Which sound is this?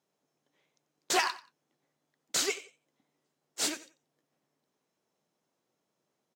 Hit Cries 1
hit, gasp, cries, yell, blood